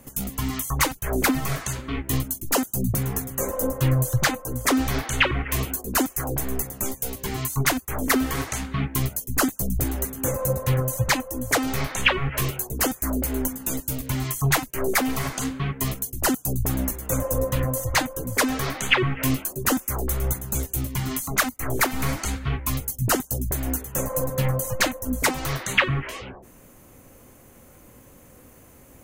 Techno-DrumLoop
If you're working on their new a hit game in the style of action - this sound to you! For gaming!